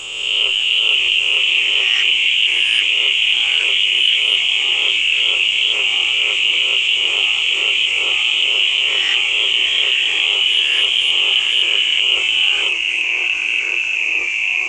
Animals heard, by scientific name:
Boana bischoffi, Boana faber, Boana prasina, Sphaenorhynchus surdus